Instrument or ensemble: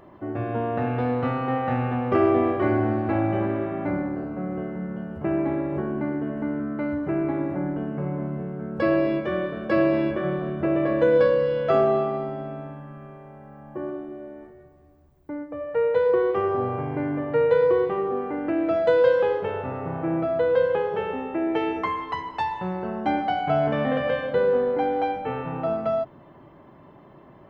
solo piano